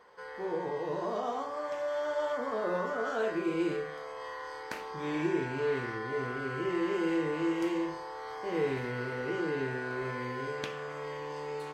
Carnatic varnam by Prasanna in Mohanam raaga
Varnam is a compositional form of Carnatic music, rich in melodic nuances. This is a recording of a varnam, titled Ninnu Koriyunnanura, composed by Ramnad Srinivasa Iyengar in Mohanam raaga, set to Adi taala. It is sung by Prasanna, a young Carnatic vocalist from Chennai, India.